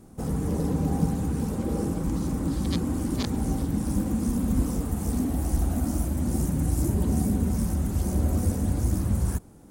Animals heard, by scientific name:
Chorthippus mollis